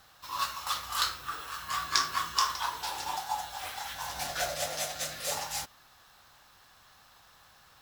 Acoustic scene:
restroom